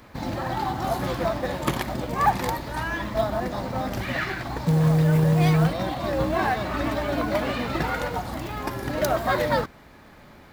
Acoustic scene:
park